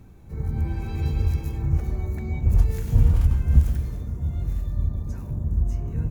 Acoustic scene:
car